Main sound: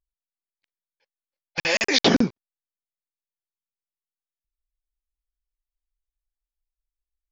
sneeze